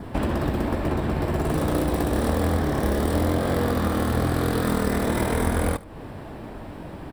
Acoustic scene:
residential area